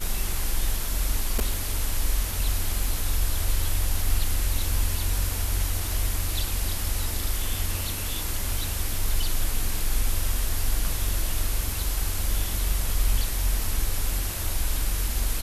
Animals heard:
House Finch